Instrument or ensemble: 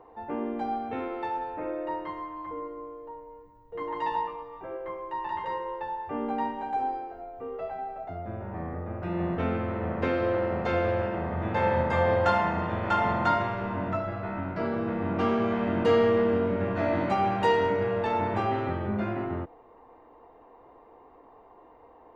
solo piano